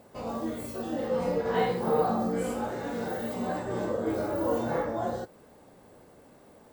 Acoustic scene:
crowded indoor